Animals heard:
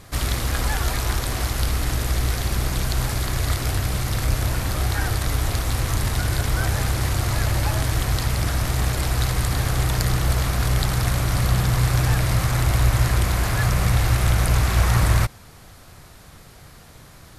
unidentified bird